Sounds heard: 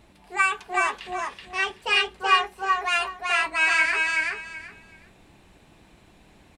speech, human voice